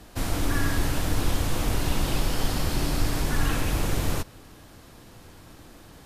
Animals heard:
American Crow, Pine Warbler